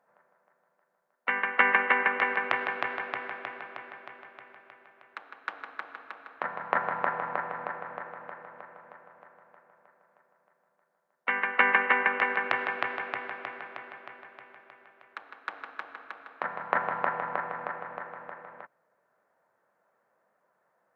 Dub Stabs E min 96Bpm
96Bpm, Deep, Dub, Techno